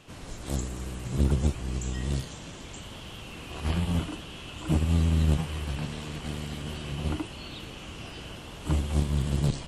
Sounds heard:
bird vocalization and bird call and bird song, bird, wild animals, animal